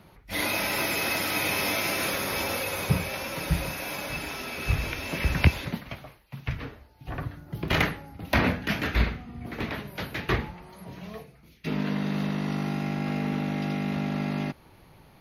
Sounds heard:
coffee machine, footsteps